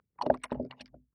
jp lockedknob08
Pulling and twisting on a locked metal doorknob.
handle, locked, shutter, shuttering